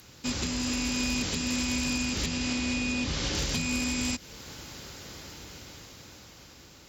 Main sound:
slide rail